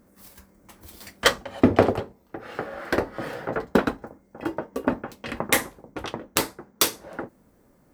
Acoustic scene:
kitchen